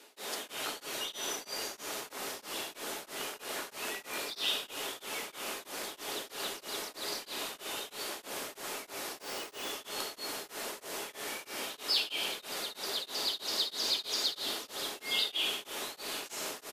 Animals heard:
Black-throated Green Warbler, Eastern Wood pewee, Ovenbird, Red-eyed Vireo, Wood Thrush